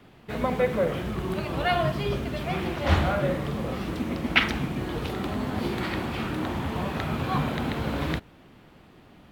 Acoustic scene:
residential area